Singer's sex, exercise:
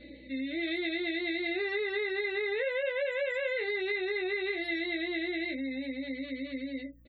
female, arpeggios